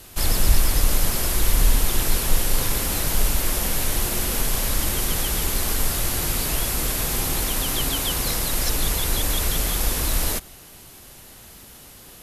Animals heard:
Eurasian Skylark, Hawaii Amakihi